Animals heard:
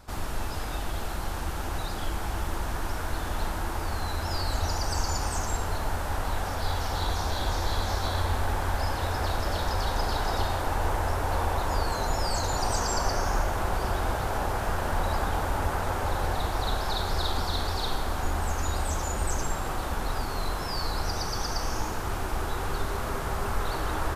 Black-throated Blue Warbler, Blackburnian Warbler, Ovenbird, Red-eyed Vireo